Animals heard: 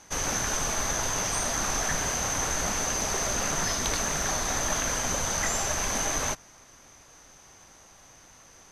Buff-throated Saltator